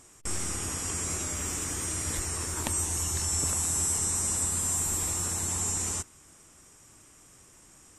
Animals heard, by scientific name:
Neotibicen canicularis